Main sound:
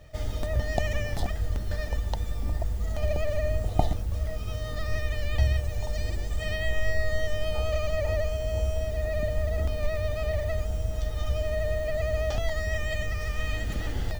mosquito